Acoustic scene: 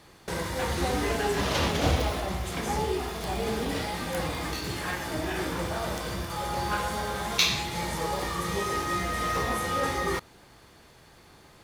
cafe